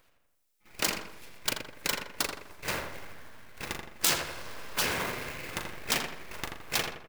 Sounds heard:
car, motor vehicle (road), vehicle